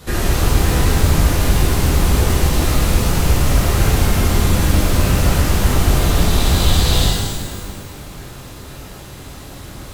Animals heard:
Ovenbird